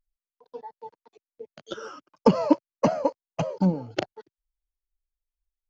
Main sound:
cough